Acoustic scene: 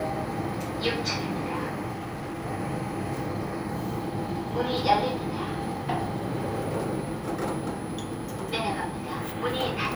elevator